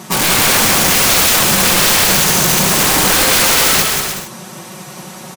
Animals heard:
Hadada Ibis